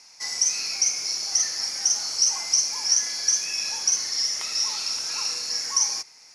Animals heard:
Black-tailed Trogon, Gray-fronted Dove, Hauxwell's Thrush, Little Tinamou, Red-bellied Macaw, Spot-winged Antshrike, unidentified bird